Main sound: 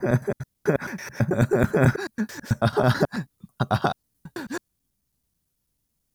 laughter